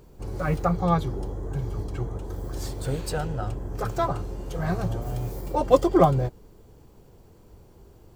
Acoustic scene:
car